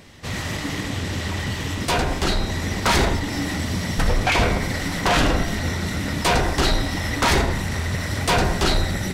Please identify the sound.
A large trash compacting machine I designed with samples from PhreaKsAccount, chipfork, incarnadine, FreqMan, dobroide, and themfish